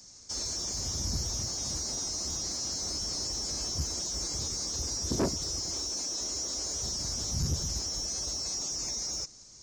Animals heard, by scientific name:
Thopha saccata